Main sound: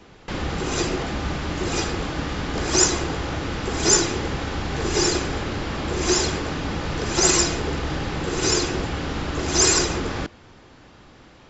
slide rail